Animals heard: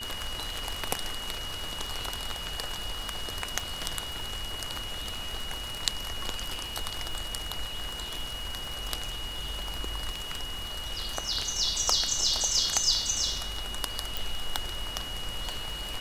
Ovenbird, Red-eyed Vireo